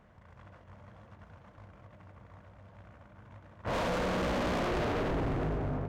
Recorded using a Sony PCM-D50 at Santa Pod raceway in the UK.